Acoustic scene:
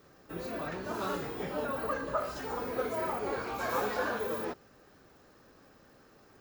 crowded indoor